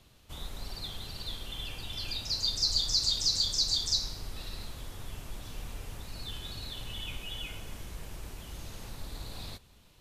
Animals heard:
Ovenbird, Pine Warbler, Veery